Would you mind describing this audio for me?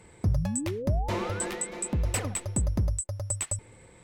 insect dance loop
A weird electronic drum loop.